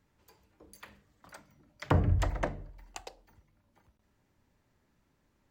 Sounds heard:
door open close, keychain, light switch